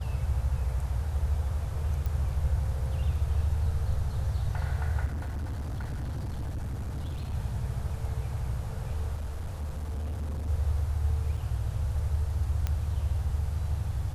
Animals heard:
Red-eyed Vireo, Yellow-bellied Sapsucker